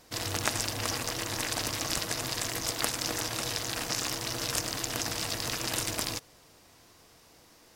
Cooking smashed beans in a pan(I think? It's been a while since I recorded this). Recorded with a Sony IC Recorder and processed in FL Studio's Edison sound editor.